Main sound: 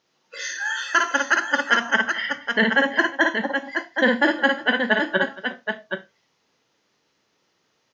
laughter